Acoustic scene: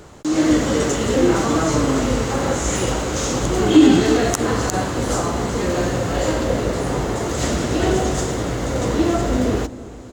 subway station